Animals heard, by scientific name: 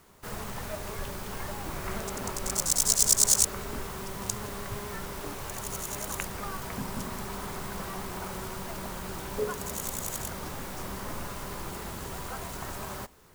Chorthippus binotatus